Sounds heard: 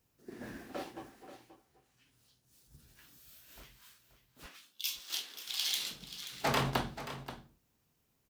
footsteps, window open close